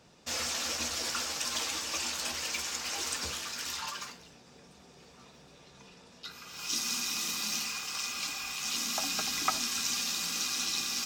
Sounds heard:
running water, toilet flushing